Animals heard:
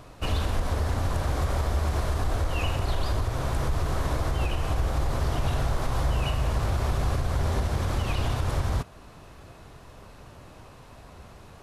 Baltimore Oriole, Red-eyed Vireo